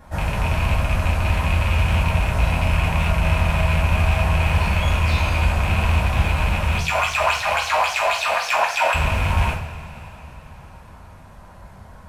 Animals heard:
Gray Catbird